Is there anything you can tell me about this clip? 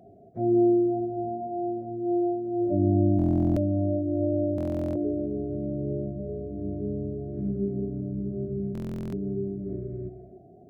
I made a creepy sound